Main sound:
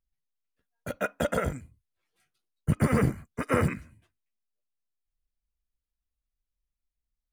throat clearing